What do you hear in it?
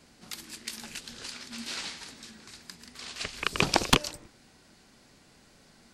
Getting some eggnog to go with the coconut rum recorded with DS-40.